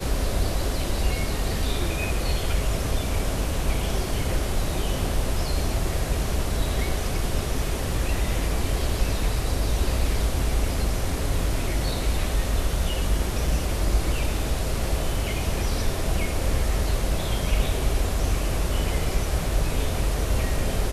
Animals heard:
Gray Catbird, unidentified bird